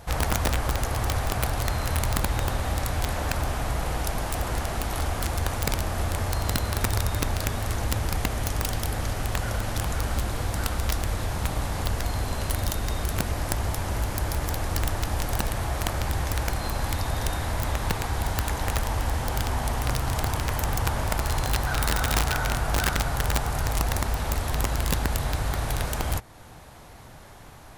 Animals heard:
American Crow, Black-capped Chickadee